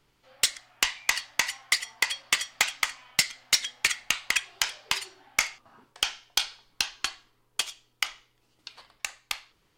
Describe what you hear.
knife rock hit RAW2
Knife hitting a rock
click, knife, rock, scrape